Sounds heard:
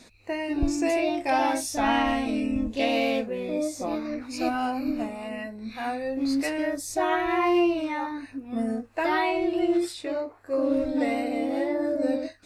singing, human voice